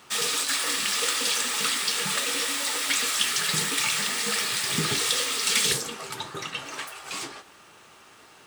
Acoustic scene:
restroom